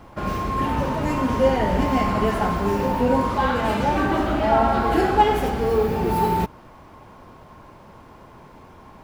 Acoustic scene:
cafe